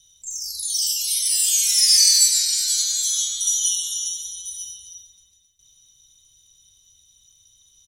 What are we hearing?
chimes 5sec gliss down
Descending glissando on LP double-row chime tree. Recorded in my closet on Yamaha AW16-G using a cheap Shure mic.